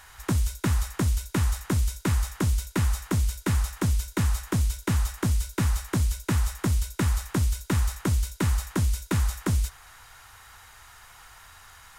Rhythm 4 170BPM
With Kick Drum. Hardcore 4 x 4 rhythm for use in most bouncy hardcore dance music styles such as UK Hardcore and Happy Hardcore
hardcore, rave, 170bpm, rhythm